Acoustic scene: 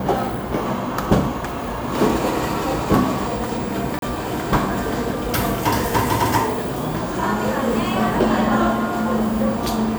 cafe